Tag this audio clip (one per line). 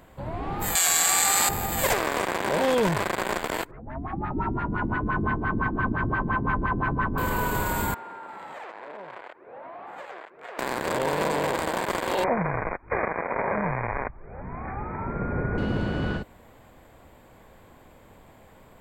dental
dentist
gargling
pain
teeth
tooth